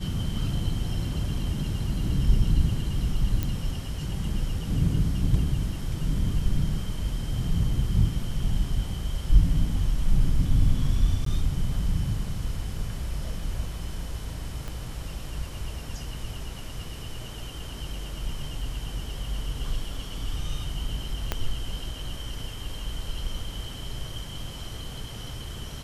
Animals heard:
Boat-billed Flycatcher, Orange-fronted Parakeet, Rufous-capped Warbler